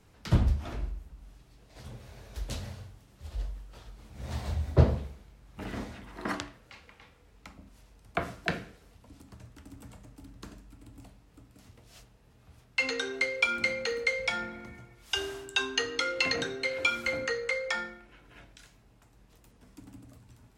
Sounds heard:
keyboard typing, phone ringing, window open close